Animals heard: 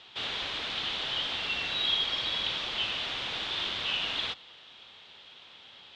Hermit Thrush